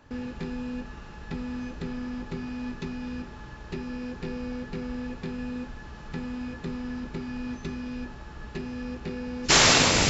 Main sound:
slide rail